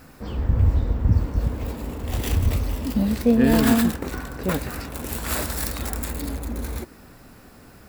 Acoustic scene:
residential area